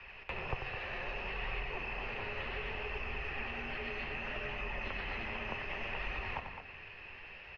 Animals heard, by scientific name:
Pterophylla camellifolia